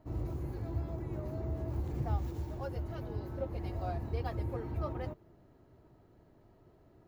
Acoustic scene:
car